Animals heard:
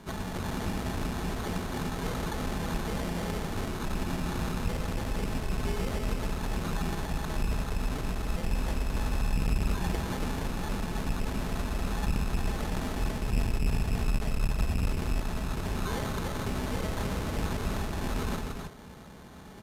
Rufous-collared Sparrow, Yellow-backed Oriole